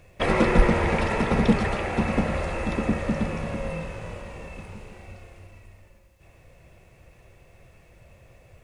Aspiradora casera / Home vacuum cleaner
Sonido de una aspiradora casera.
Grabado con una Zoom H1.
Sound of a home vacuum cleaner.
Recorded with a Zoom H1.